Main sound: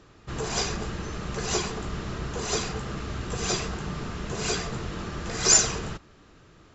slide rail